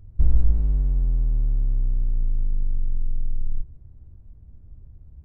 kick drum created by layering kicks and bass sounds, using fruity loops. some filtering and EQ- hard limiting and noise reduction.
drums, bass, drum, kick, layer, layered